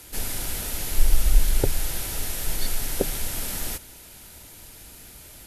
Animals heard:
Hawaii Amakihi